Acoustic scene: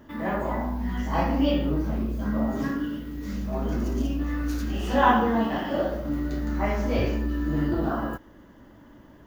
crowded indoor